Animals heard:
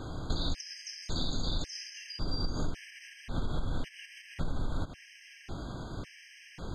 Black-throated Green Warbler, Eastern Wood pewee, Ovenbird